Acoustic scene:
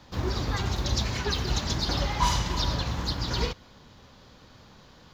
park